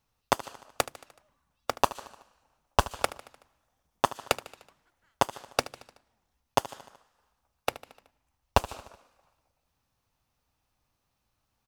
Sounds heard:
fireworks, explosion